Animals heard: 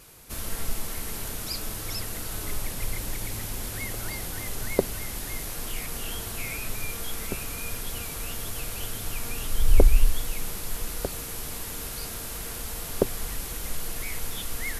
Chinese Hwamei, Hawaii Amakihi